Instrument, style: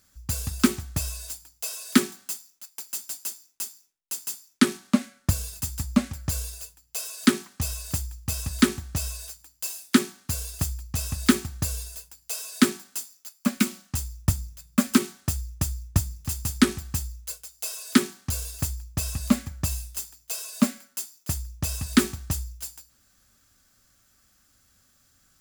drum kit, hiphop